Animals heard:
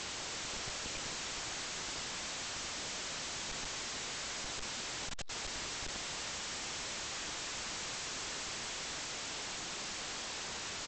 Black-throated Green Warbler, Eastern Wood pewee, Ovenbird, Red-eyed Vireo